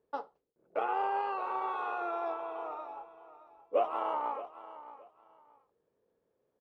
Sebastian Denzer - Scream
Scream of pain, falling or other emotions of a character in a war video game.
anger, animal, cartoon, character, english, game, game-voice, language, scream, shout, speak, violence, violent, vocal, voice